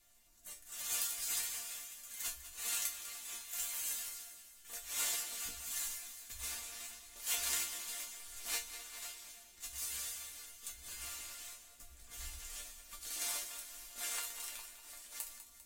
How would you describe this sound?
Walking through some bushes
branches, rustle, bush, bushes, shrubbery